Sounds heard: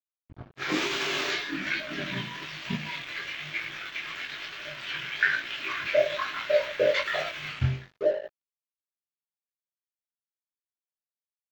running water